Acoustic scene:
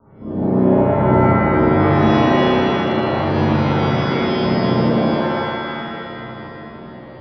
park